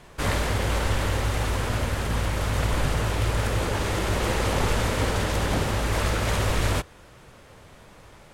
03 Lanes Island Water 2 LowBoat 48 24
Ocean water crashing on rocks on the Maine coast. Low hum of fishing boat can be heard in the background.